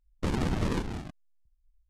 Fire - [Rpg] 1
shot, flame, fire, efx, sound-effect, rpg, sfx, sound-design, fx, ct, game-sfx, burn, free, game